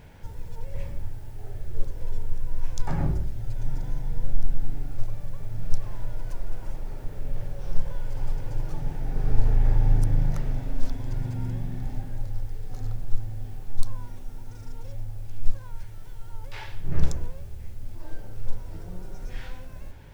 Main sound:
mosquito